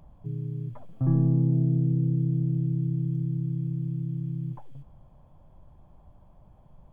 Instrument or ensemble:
electric guitar